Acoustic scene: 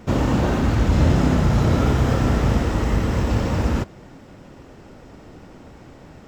street